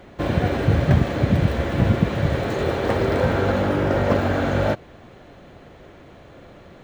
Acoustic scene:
street